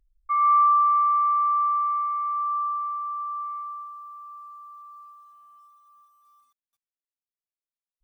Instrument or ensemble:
hand chimes